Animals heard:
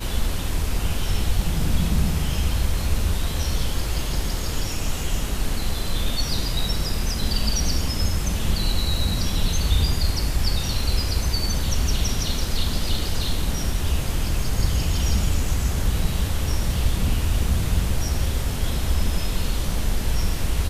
Black-throated Green Warbler, Blackburnian Warbler, Eastern Wood pewee, Ovenbird, Red-eyed Vireo, Winter Wren